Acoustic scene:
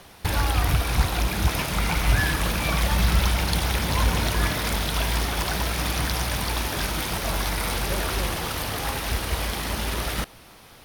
park